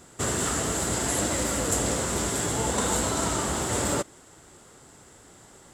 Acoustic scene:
subway station